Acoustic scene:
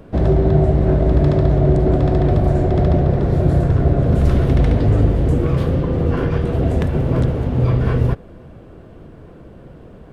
bus